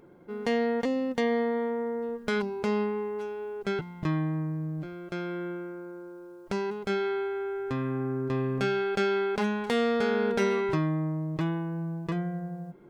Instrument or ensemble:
acoustic guitar